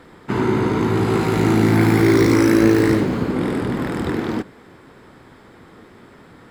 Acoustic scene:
street